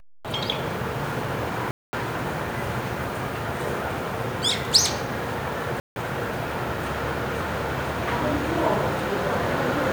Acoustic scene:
residential area